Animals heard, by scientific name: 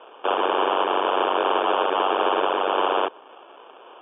Ruspolia nitidula